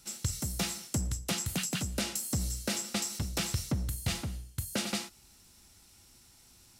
another classic break
made with a Roland MC-303 (this is not a factory pattern!)
breakbeat, jungle